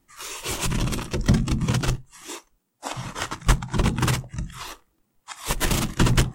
Pasos sobre la nieve
caminando, crack, crunch, footstep, ice, nieve, pasos, snow, snowy, step, walking, winter